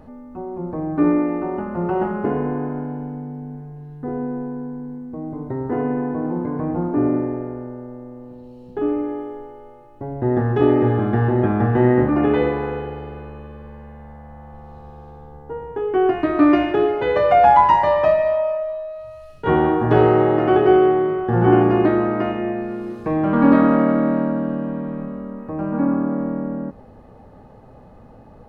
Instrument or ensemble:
solo piano